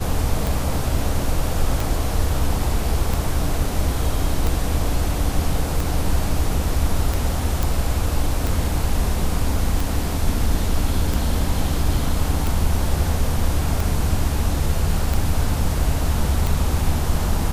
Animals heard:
Ovenbird